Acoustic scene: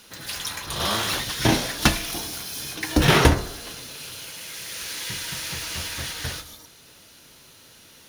kitchen